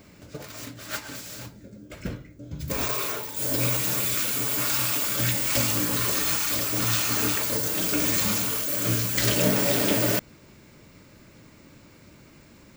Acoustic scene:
kitchen